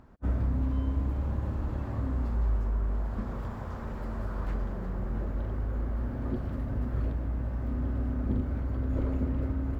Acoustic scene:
bus